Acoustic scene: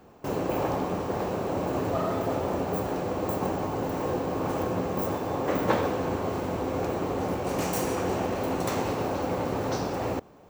subway station